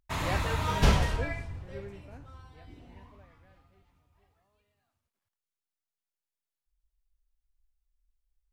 Spaceshuttle boarding, door closes
The okeechobee county fair. I board the space ship, and the door closes. Field recording, via plextalk ptp1 internal microphones.
compression, door, engine, dizzy, engines, music, air-compressor, people